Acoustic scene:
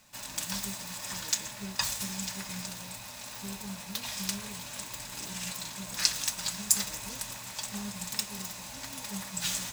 kitchen